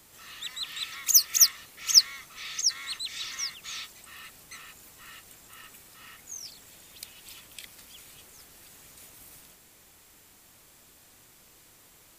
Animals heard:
Egyptian Goose